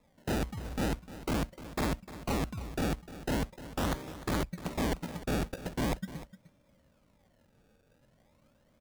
Don't Let Go LOOP 120 noVOX
Created in Reason 10 with NN19 patches. 120 bpm 4416